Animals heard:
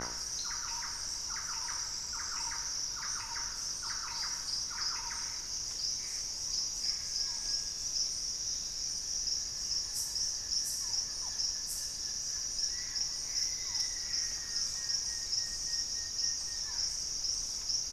Barred Forest-Falcon, Black-faced Antthrush, Buff-throated Woodcreeper, Collared Trogon, Gray Antbird, Plain-winged Antshrike, Purple-throated Fruitcrow, Russet-backed Oropendola, Thrush-like Wren